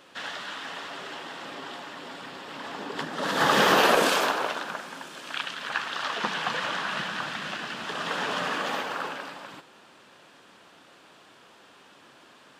Close recording of medium-sized waves washing up onto a stony beach. The stones create a very distinctive sound when the waves wash up onto them. Windy weather. Withernsea Beach, East Yorkshire 28 May 2015. Recorded with a 5th generation iPod touch.